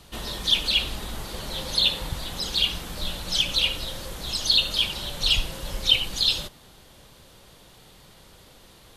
Cyprus dawn chorus
A recording i made last April outside my house in Cyprus.You can hear house sparrows, a collared dove, a rooster in the distance and a bird which i don't know what it is.
Update.
After many years I found out that the unknown bird in the recording was a quail.
Some people in Cyprus grow up quails either for the eggs they produce and they pickle them, or some others like the meat of the quail when they grow up.
I used my minidisc recorder with a stereo microphone but the sound is mono because my laptop hasn't got a stereo line in.
ambient-sound, birds, cyprus, dawn-chorus